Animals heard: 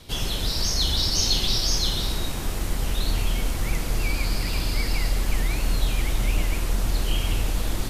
Common Yellowthroat, Eastern Wood pewee, Ovenbird, Pine Warbler, Red-eyed Vireo, Rose-breasted Grosbeak